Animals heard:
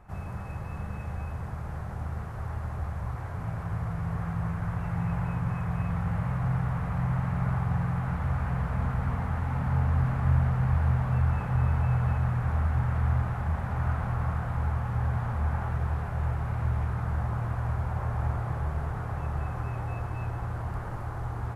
Tufted Titmouse